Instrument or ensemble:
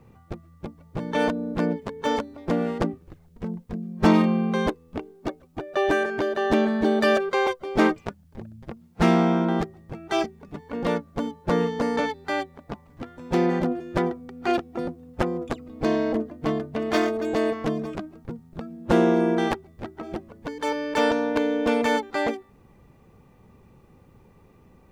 acoustic guitar